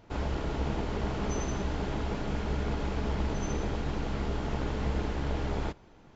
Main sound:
fan